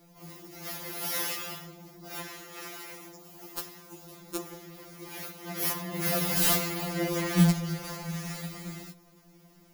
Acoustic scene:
elevator